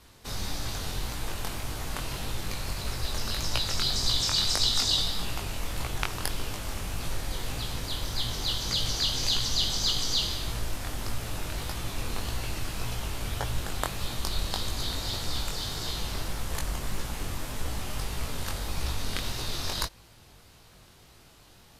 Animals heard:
Ovenbird